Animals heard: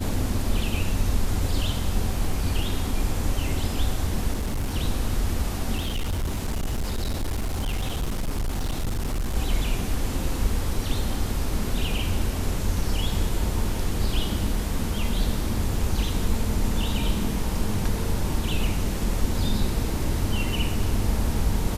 Red-eyed Vireo